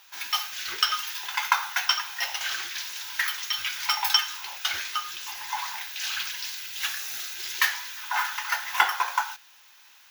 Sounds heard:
cutlery dishes, running water